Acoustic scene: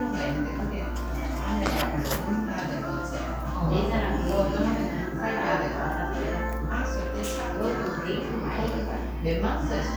crowded indoor